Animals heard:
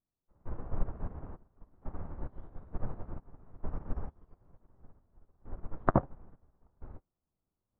Black-throated Blue Warbler, Black-throated Green Warbler, Blue-headed Vireo, Golden-crowned Kinglet